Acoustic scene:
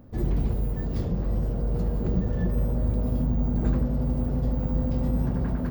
bus